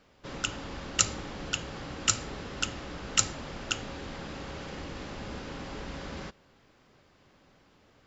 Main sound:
valve